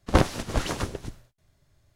Canvas Tent 1
Opening a canvas tent, (no zipper).
tent, canvas, rustle, camping, fabric